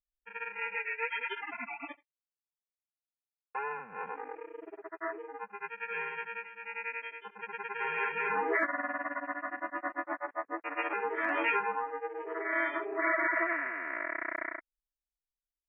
granular synthesizer feuertropfen
This is a processed waveform of a soundeffect. I made it with fruity loops granulizer. Enjoy :)